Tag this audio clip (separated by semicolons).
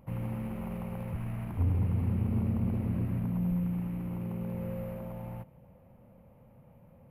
synth; sp404; microbrute; casio; sampler; sk1; dronesound; noise; drone; arturia